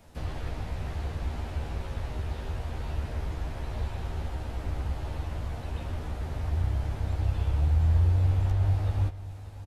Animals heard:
Red-eyed Vireo